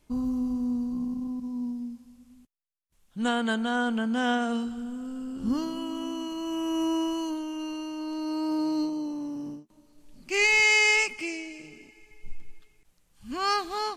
Imaginary sounds 2
sampling, sound-design, souds, stretch, sound, free, personal, roses, imaginary